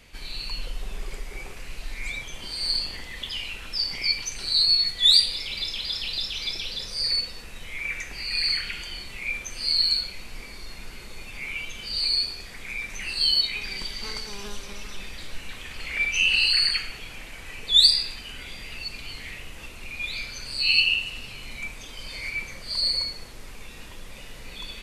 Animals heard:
Apapane, Hawaii Amakihi, Iiwi, Omao